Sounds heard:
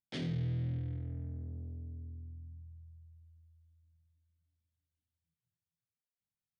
guitar, plucked string instrument, musical instrument, music